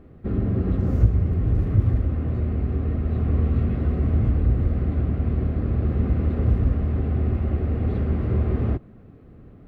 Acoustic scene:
car